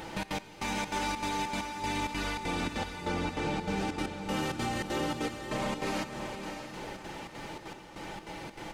Lil 80s Vibe Pad Synth [114bpm] [G Minor]
synth, pad, synthwave, 80s, free, chords, melody, aesthetic, loop, melodic, musical